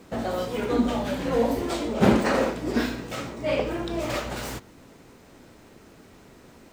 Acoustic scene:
cafe